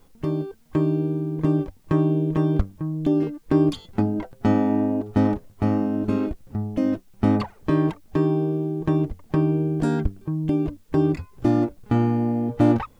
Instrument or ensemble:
acoustic guitar